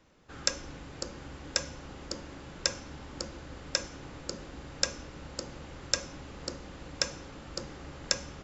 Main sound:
valve